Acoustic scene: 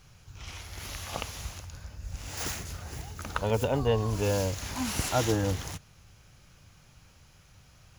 park